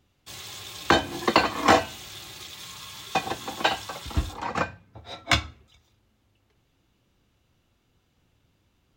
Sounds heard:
cutlery dishes, running water